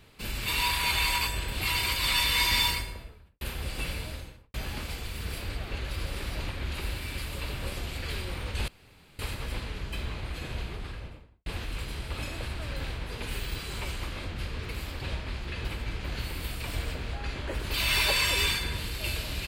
18-donetsk-train-station-nigh-freight-train-passing-by-in-distance
In the train station of donetsk a train passes by and then stops in the distance. You can clearly hear it's metal breaks against the metal of the tracks. People are talking in the background.
train, passing, station, donetsk, field-recording, freight